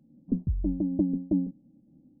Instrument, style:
drum kit, afrocuban